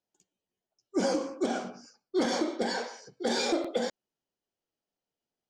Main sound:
cough